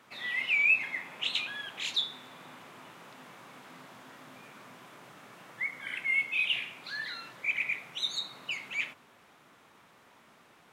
Pre-dawn birdsong and cars in the distance in backyard - Victoria, Australia. Use with care - some breathing and movement noise